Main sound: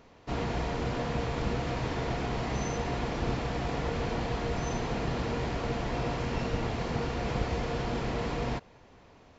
fan